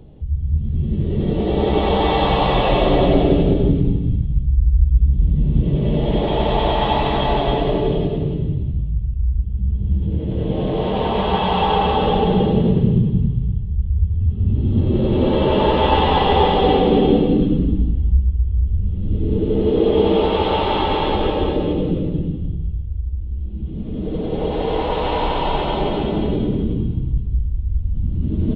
Original track has been recorded by Sony IRC Recorder and it has been edited in Audacity by this effects: Paulstretch.
creepy, demon, fear, fearful, ghost, haunted, horror, nightmare, scary, slender